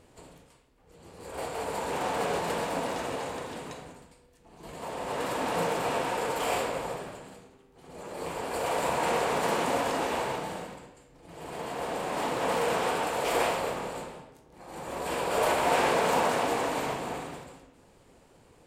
metal shop hoist chains thick rattle pull on track fast2
hoist, metal, chains, shop, track, fast, thick, rattle, pull